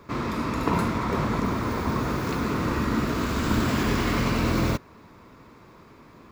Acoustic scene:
residential area